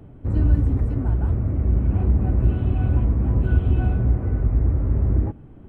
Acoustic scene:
car